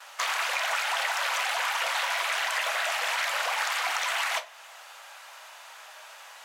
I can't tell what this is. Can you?
A loopable stereo field-recording of a mountain stream, no birds or other sounds. Rode NT-4 > FEL battery pre-amp > Zoom H2 line in.